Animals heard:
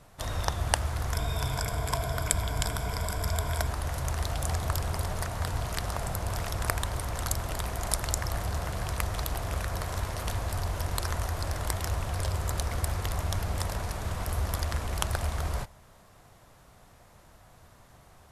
Blue Jay